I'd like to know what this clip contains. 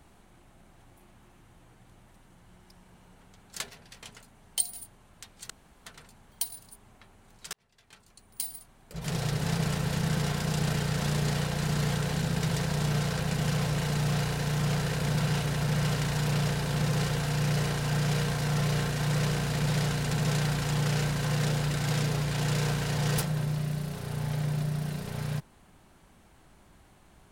Me at the gas station putting air in my tire recorded with my HP laptop and a Samson CO1U USB mic.